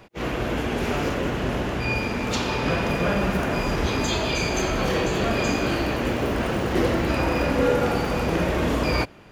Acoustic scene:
subway station